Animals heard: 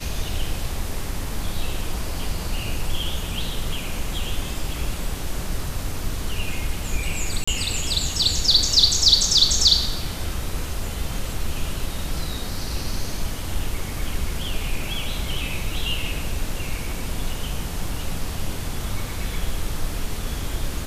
American Robin, Black-throated Blue Warbler, Blackburnian Warbler, Blue Jay, Ovenbird, Pine Warbler, Red-eyed Vireo, Scarlet Tanager